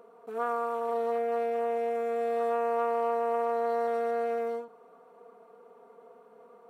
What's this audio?
Low note (A#) of a plastic vuvuzela played loud.
microphone used - AKG Perception 170
preamp used - ART Tube MP Project Series
soundcard - M-Audio Auiophile 192